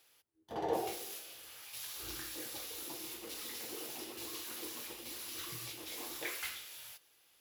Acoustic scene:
restroom